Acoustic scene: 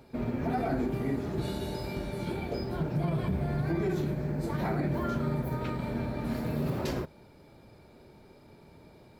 cafe